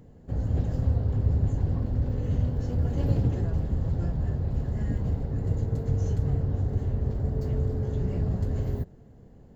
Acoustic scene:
bus